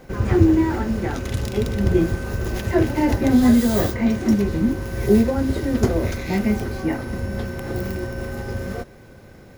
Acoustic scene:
subway